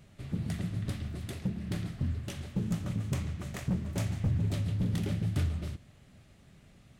a group of drummers in a street performance in Plaza Nueva, Seville, Spain. Equalized this sample to enhance sound
ambiance, binaural, christmas, city, drums, field-recording, percussion, spain, street, winter